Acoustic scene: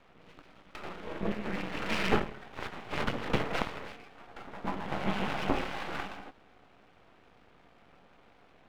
restroom